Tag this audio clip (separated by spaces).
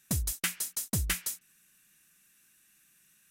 drum-and-bass break drum-loop loop dnb jungle breakbeat drums drum